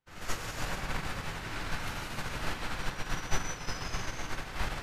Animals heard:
Black-throated Green Warbler